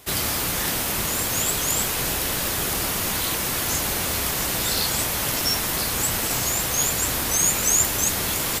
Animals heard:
Red-cheeked Cordonbleu